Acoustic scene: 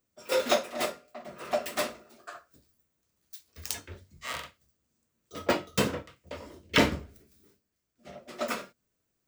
kitchen